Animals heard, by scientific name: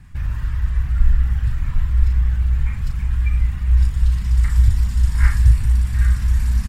Chorthippus biguttulus